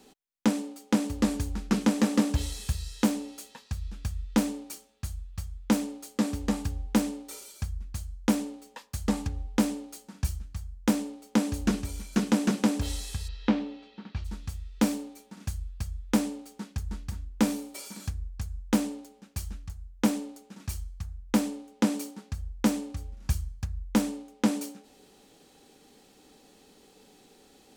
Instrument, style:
drum kit, funk